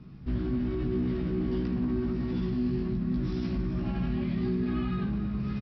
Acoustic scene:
cafe